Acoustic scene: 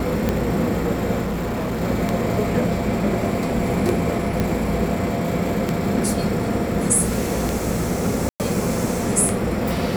subway